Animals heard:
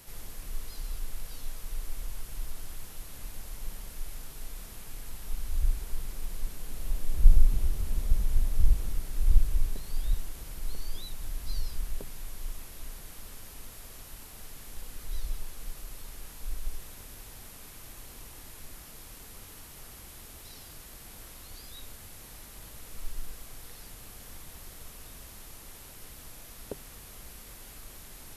Hawaii Amakihi